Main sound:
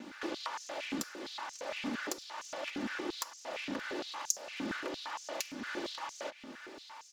valve